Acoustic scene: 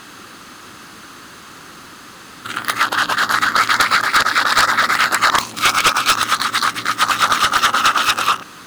restroom